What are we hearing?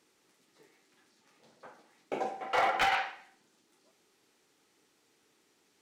FX - caida tabla de madera
fall, wood